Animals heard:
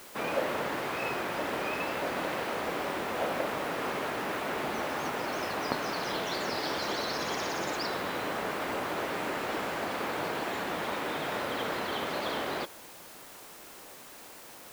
American Robin, Black-capped Chickadee, Nashville Warbler, Northern Parula, Ovenbird